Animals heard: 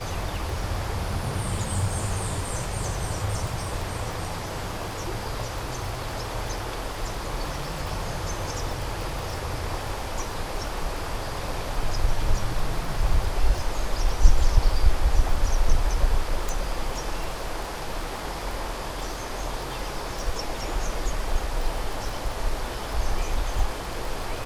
White-eared Ground-Sparrow